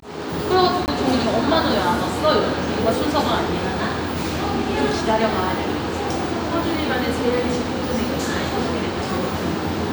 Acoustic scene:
crowded indoor